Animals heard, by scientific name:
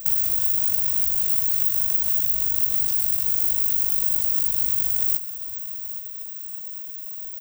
Antaxius spinibrachius